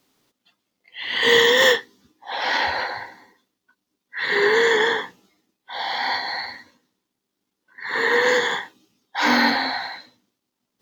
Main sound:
sigh